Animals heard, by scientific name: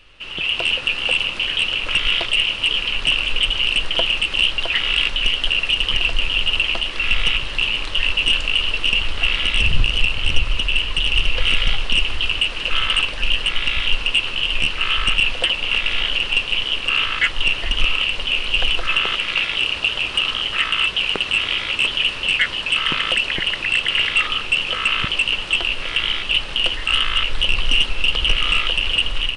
Boana bischoffi, Scinax perereca, Sphaenorhynchus surdus